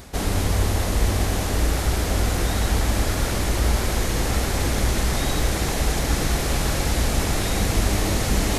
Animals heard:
Eastern Wood-Pewee